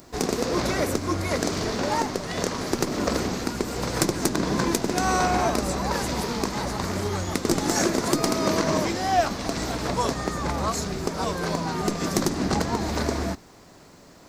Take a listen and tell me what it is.
NewYear2011Brussels
Thousands of people gather to see the city of Brussels fireworks on new year's eve. The recording is a little compressed and I couldn't avoid clipping now an then, but on the other hand the atmos is very lively.
brussels, cheering, countdown, fireworks, french, happy, new, people, shouting, square, year